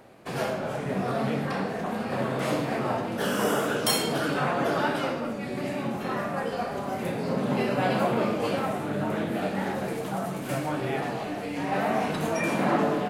130217 - AMB INT - Breakfast @ Peckham Lodge
Recording made on 17th feb 2013, with Zoom H4n X/y 120º integrated mics.
Hi-pass filtered @ 80Hz. No more processing
Ambience of people at breakfast time on peckham lodge
peckham, breakfast, crowd